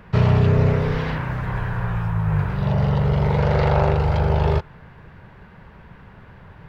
Sound of a Mustang GT500. Recorded on the Roland R4 PRO with Sennheiser MKH60.